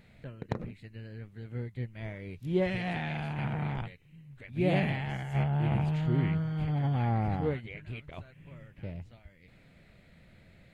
So1 U ombH bm pU pa U a vvvv
samples from a recording of me... its poetry, loll / art, lol.